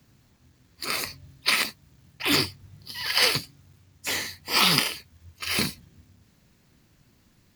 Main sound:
sniff